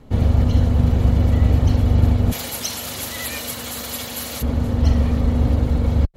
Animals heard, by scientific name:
Yoyetta celis